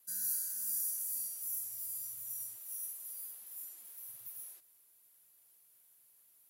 Zildjian Transitional Stamp Sizzle Ride Cymbal Hit
Sampled off of a rare transitional stamp Zildjian sizzle cymbal with 6 rivets.